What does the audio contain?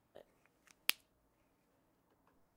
putting on a maker lid
putting on a marker lid
class, intermediate, sound